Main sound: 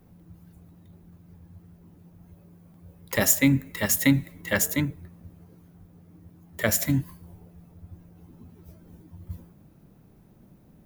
cough